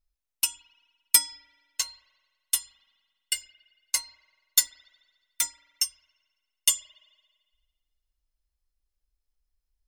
Sword Fight
A metal shelf bracket vs. a short piece of 3/8" rebar.
Mostly clangs, and a few metal-on-metal scrapes.
AudioDramaHub, fighting, clanging, swords